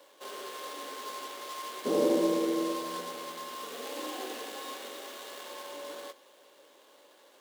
Sound from the River Don Engine located and demonstrated by a technician at the Kelham Island Museum in Sheffield. Recorded on May 27, 2018, with a Zoom H1 Handy Recorder.